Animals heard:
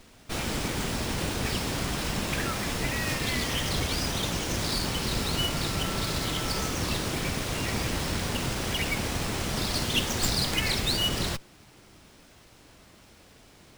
White-bellied Go-away-bird